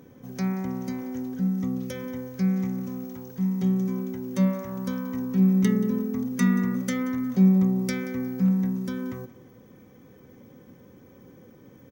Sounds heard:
acoustic guitar, guitar, plucked string instrument, musical instrument, music